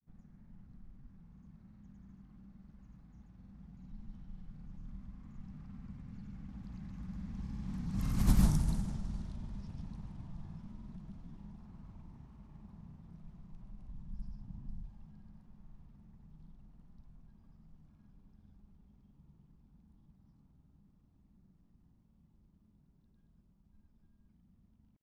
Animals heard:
Blue Jay, Northern Cardinal, Swamp Sparrow